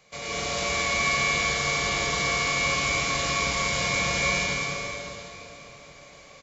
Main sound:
pump